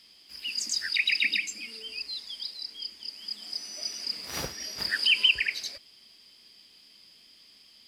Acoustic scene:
park